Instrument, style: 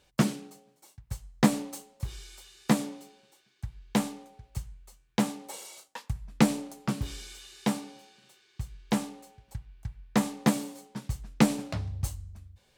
drum kit, soul